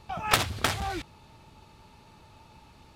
Weird Army Beat Loop
Soldier shouting and a weapon firing, can be used as a weird loop in psychological stress scenes or music.